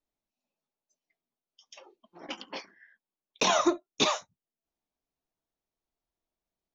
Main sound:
cough